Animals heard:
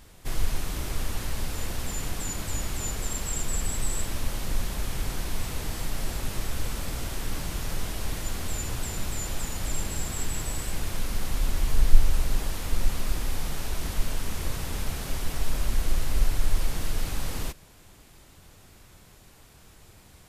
Golden-crowned Kinglet